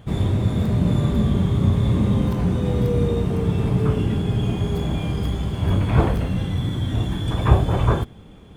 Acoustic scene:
subway